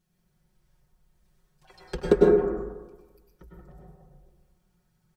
Just someone dropping something into water